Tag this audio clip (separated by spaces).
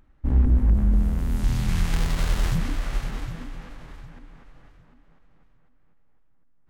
Tension design effect Impact boomer title trailer cinematic game boom movie hit intro film video inception free